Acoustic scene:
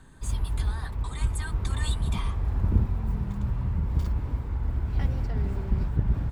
car